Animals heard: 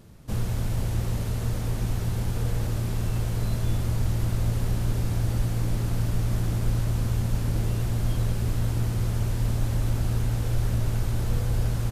Hermit Thrush